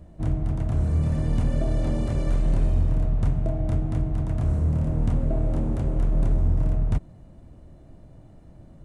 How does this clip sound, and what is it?
The story behind the sign of Scorpio (Scorpius) : The Giant Scorpion Hunter vs The Giant Human Hunter.
This is about the battle between Scorpio and Orion. The battle that was so lively, so remarkable, that it even caught the attention of Zeus, the God of the Sky and the Thunder.
Sounds used:
[2020-03-01].
[2020-03-01].
[2020-03-01].
The story:
It all began with the hunter Orion.
Orion was a giant, and a skilled hunter who used to hunt and kill animals. He one day made a bold claim - that he can kill all living creatures on Earth.
Orion threatened to kill all the creatures in the world, most possibly to impress Artemis, the Goddess of the Wilderness, among others.
Gaia, the Goddess of the Earth, heard about this, and felt that the creatures in the world, her children, were in danger.
She had to do something about Orion, and schemed together with Apollo, the God of the Light and the Art, and who was also the twin brother of Artemis, to assassinate Orion.